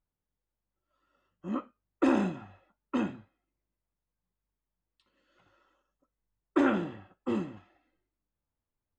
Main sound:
throat clearing